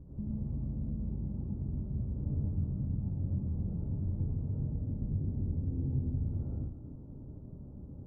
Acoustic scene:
bus